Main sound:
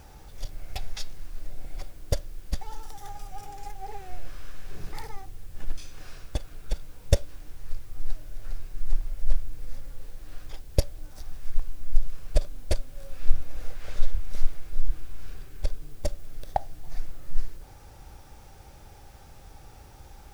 mosquito